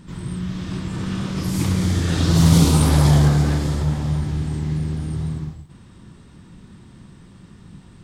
Trackside Goodwood
Recorded opposite the start at Goodwood Circuit on a wet and windy day in March. Cars pulling out one at a time on wet tarmac.
Mixpre3 and Rode SVMX.
car, engine, goodwood, motor, noise, racing, supercar, track, uk, wet, windy